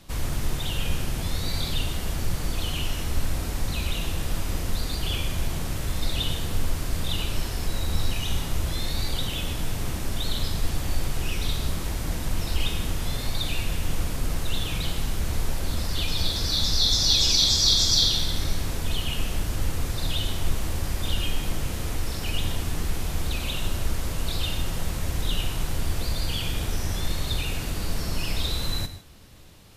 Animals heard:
Black-throated Green Warbler, Hermit Thrush, Ovenbird, Red-eyed Vireo